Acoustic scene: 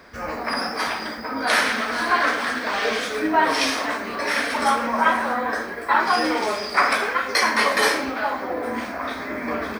cafe